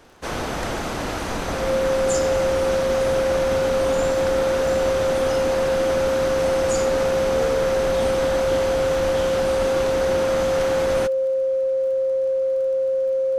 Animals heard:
Rufous-capped Warbler